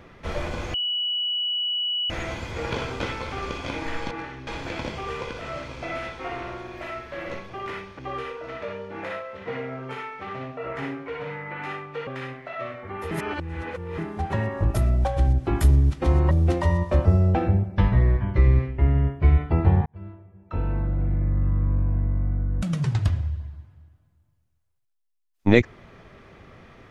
street ambience and shopping center ambience with radio music
9 sound line : 5 line street + 1 line shipping + 1 line white noise + 1 line music + 1 line radio noise
recorded by Blue spark mic and Steinberg UR22 sound card
Reverb, 30 Bond EQ, saturn and volcano plugin
music, park, down-town, background-sound, soundscape, sound-effect, amb, noise, cinematic